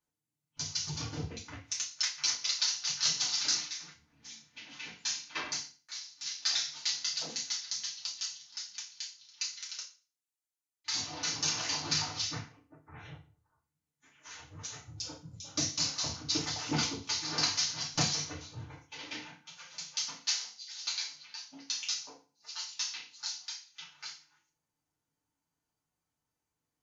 Skittering Dog
Samples of medium sized dog walking/sliding on bare wood floor.